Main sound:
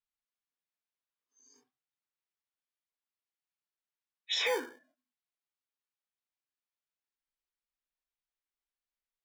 sneeze